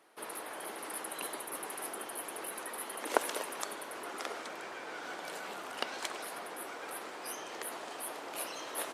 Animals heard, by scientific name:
Clinopsalta autumna